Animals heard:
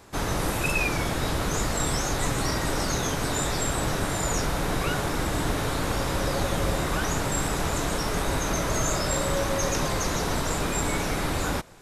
Golden-faced Tyrannulet, Steely-vented Hummingbird